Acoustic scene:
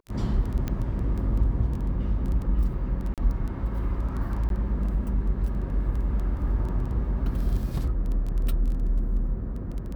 car